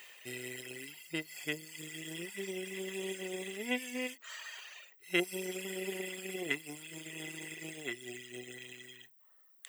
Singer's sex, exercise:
male, arpeggios